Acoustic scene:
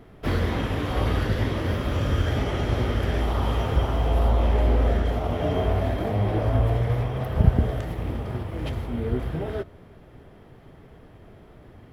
residential area